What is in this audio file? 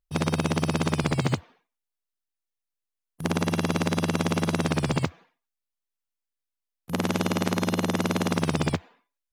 Futuristic motorcycle engine sound 2 (3 pitches)
A sound for some futuristic motorcycle/helicopter engine, for Thrive the game. Made by resynthesizing the first sound in Harmor and experimenting with the knobs. I used other plugins from Image-Line too. All in Fl Studio 10.
It has a little of reverb.
engine, futuristic, motor, vehicle